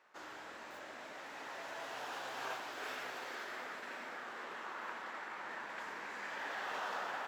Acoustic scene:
street